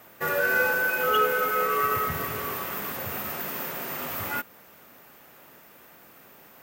hemglass horn
This is a sound of Sweden, "hemglass" is what you should think everytime you hear it.
city, icecream-bell, mist, horn, urban